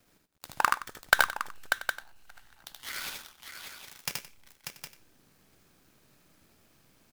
can open
opening a can of cat food
opened, can, food, cat, open, dog